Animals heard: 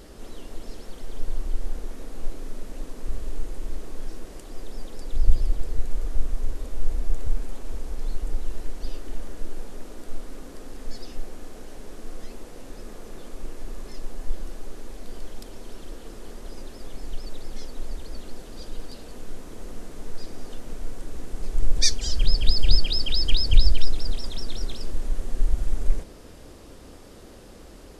Hawaii Amakihi